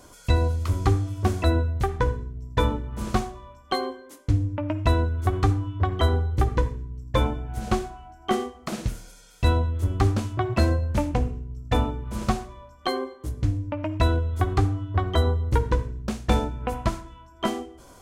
Relaxed walk along the beach.
The hammock in the shade is already in sight.
You can do whatever you want with this snippet.
Although I'm always interested in hearing new projects using this sample!